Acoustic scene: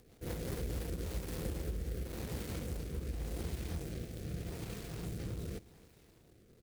subway